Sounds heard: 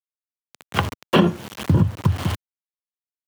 cutlery dishes